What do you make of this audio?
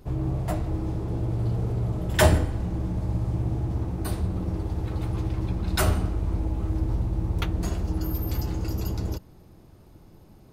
Elevator Way
This is the recording from an old Russian/Soviet elevator when travelling from 9th to 1st floor. The record contains movement noise and sounds of mechanical floor detection switches activating/deactivating.
ambience, atmosphere, elevator, field-recording, noise, ambient